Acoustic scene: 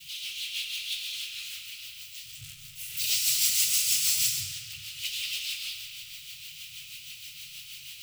restroom